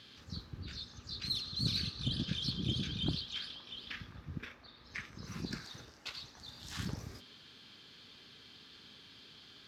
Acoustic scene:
park